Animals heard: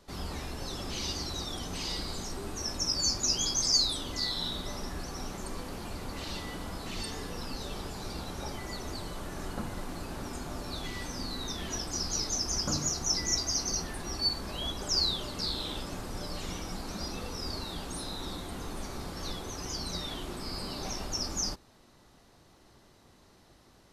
Bronze-winged Parrot, Rufous-collared Sparrow, Slate-throated Redstart, Yellow-backed Oriole